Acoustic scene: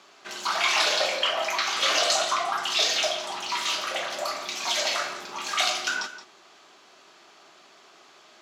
restroom